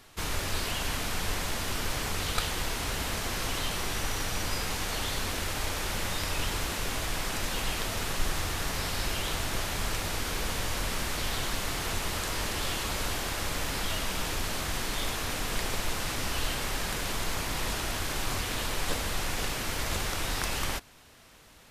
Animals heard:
Black-throated Green Warbler, Red-eyed Vireo